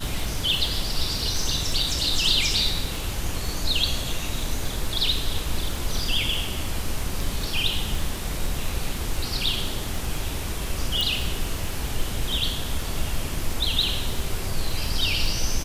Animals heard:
Black-throated Blue Warbler, Eastern Wood pewee, Ovenbird, Red-eyed Vireo